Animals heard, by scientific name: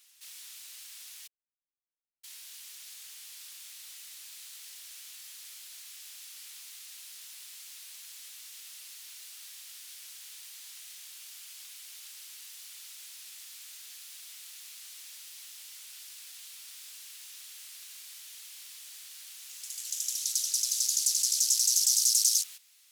Chorthippus biguttulus